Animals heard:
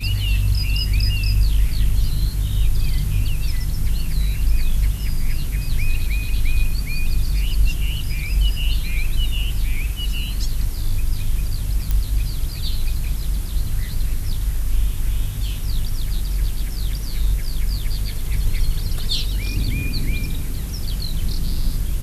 Eurasian Skylark, Hawaii Amakihi, Red-billed Leiothrix